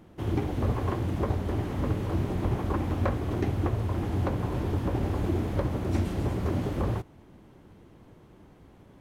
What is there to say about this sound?
Recording made using the ZOOM H2n handy recorder. Sound/noise of escalator stairs, good for any scene filmd in subway.
city, escalator, metro, panska, stairs, subway, tube